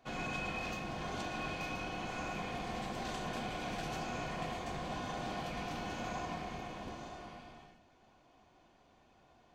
Sound produced when folding a projector screen
This sound was recorded at the Campus of Poblenou of the Pompeu Fabra University, in the area of Tallers in the Classroom number 54.030. It was recorded between 14:00-14:20 with a Zoom H2 recorder. The sound consist in a noisy tonal signal of the screen mechanism being folded.
folding, campus-upf, classroom